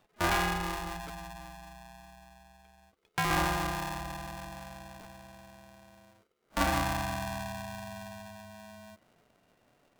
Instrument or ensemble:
electric guitar